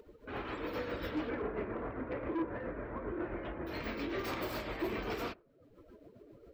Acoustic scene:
subway station